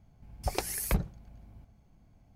Chair Hydraulic 2
The hydraulic from an office chair.
hydraulic, chair